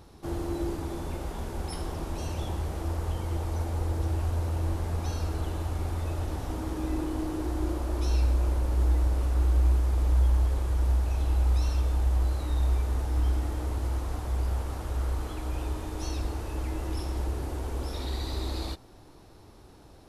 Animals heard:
Gray Catbird, Hairy Woodpecker